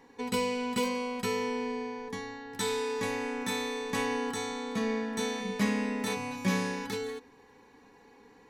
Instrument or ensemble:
acoustic guitar